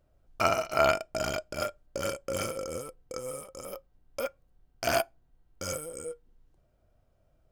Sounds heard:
burping and eructation